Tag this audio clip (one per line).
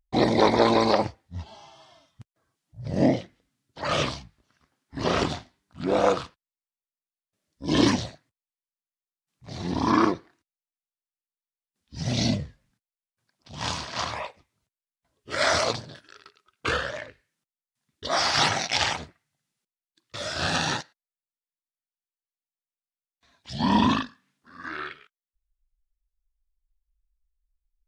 beast
creature
growl
horror
moan
monster
roar
undead
zombie